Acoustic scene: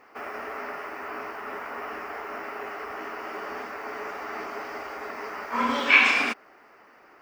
elevator